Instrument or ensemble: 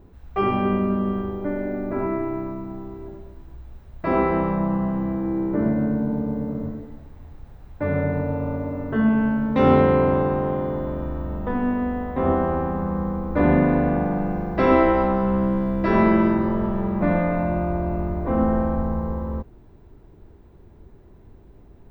solo piano